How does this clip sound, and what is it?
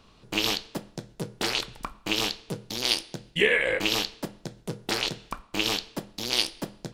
138-fart fart yeah
A fart + some farts loop 138 bpm..
farts, funny